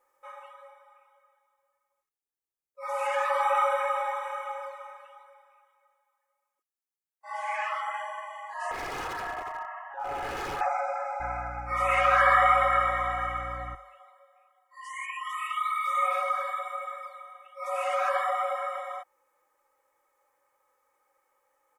ambient, tense soundscapes and rumbles based on ambient/soundfield microphone recording inside a running train.
sci-fi, noise, strange, ambience, dark, reverb, atmosphere, cinematic, theatre, processed, train, electronic, rumble, soundscape, metro, intro, eerie, subway